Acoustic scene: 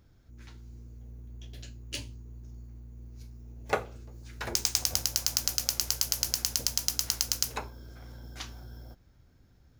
kitchen